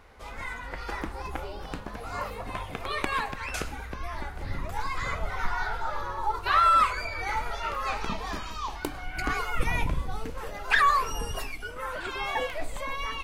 10:35 playground at ourSchool
playground, playing, school-yard, TCR